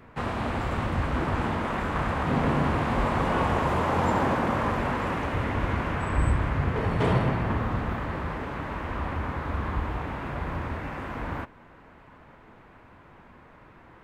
road under Leningradkiy bridge1
Sound of road under Leningradsky bridge near top of the bridge. Right river-side.
Recorded 2012-10-13.
2012, noise, road, rumble, atmosphere, cars, atmo, Omsk, Russia, bridge